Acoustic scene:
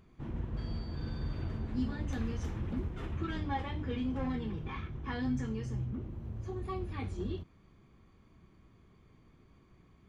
bus